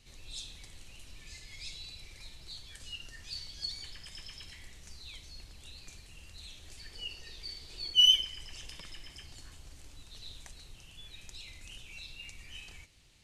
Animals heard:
Apapane, Chinese Hwamei, Hawaii Creeper, Iiwi, Red-billed Leiothrix